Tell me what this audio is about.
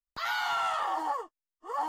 a processed scream from fruity loops.
processed, vocal, scream, panda